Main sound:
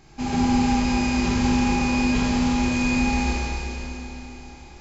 slide rail